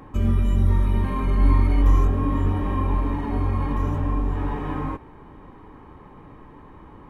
Sound squeezed, stretched and granulated into abstract shapes
abstract, ambient, drone, granular, noise